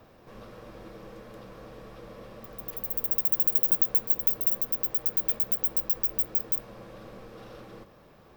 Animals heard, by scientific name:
Isophya rectipennis